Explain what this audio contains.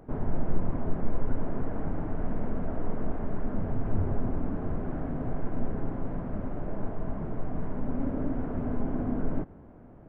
storm land
wind, howling, storm, gale, weather, windstorm, blow, windy, cold, blowing